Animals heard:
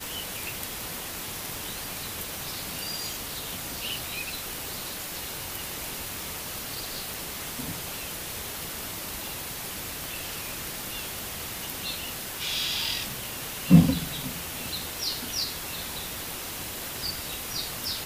Ring-necked Dove